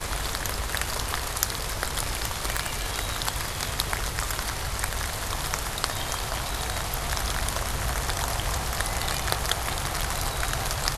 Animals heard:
Black-capped Chickadee, Wood Thrush